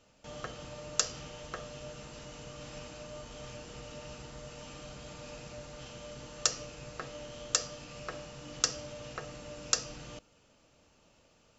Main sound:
valve